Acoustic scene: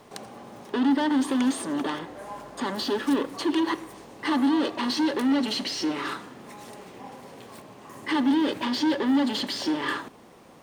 subway station